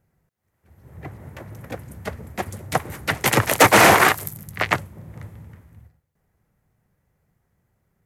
Footsteps Gravel Running-Stop
Running footsteps on gravel. Slippery stop.
Running, Footsteps, Gravel